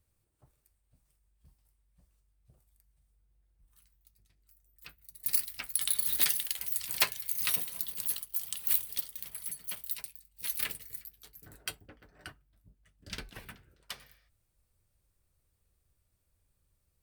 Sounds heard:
door open close, footsteps, keychain